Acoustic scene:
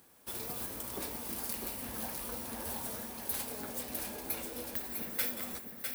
cafe